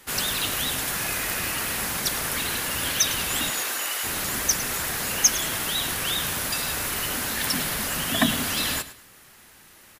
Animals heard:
Red-backed Scrub-Robin